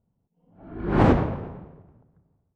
simple whoosh 002
transition, Whoosh